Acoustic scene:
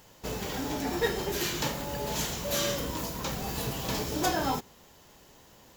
restaurant